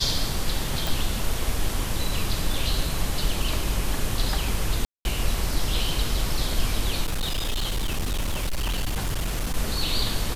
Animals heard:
Ovenbird, Red-eyed Vireo, Unknown